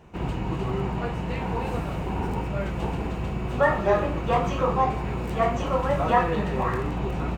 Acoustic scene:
subway